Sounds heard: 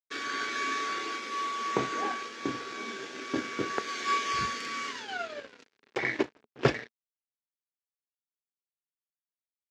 vacuum cleaner, wardrobe drawer open close